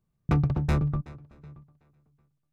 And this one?
I made this ringtone for my phone. It's yours now.